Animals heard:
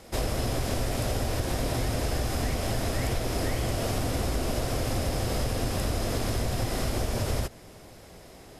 Northern Cardinal